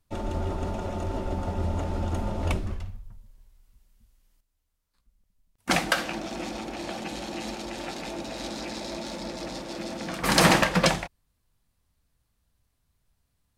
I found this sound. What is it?
mrecord21 lift raws
The raw recordings of a car elevator from different point of views.